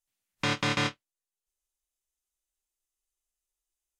Critical Stop3
Negative computer response indicating an action could not be carried out.